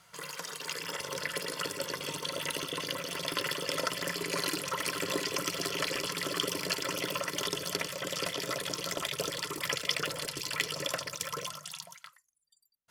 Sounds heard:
liquid